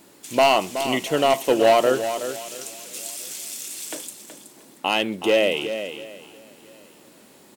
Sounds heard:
speech, human voice